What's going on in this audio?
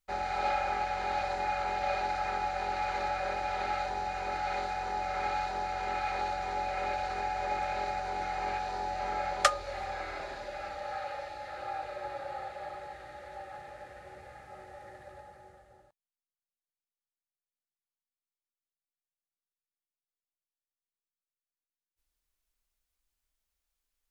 bench grinder draper gm125 v2
Recorded my Dad's bench grinder - idling rather than grinding. the click at the start and end is the power switch. Recorded on ipod touch 3g with blue mikey microphone and FiRe app.
bench, grinder, sound-museum